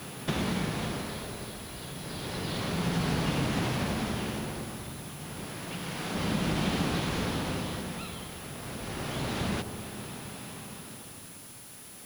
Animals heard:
Ovenbird, Yellow-bellied Sapsucker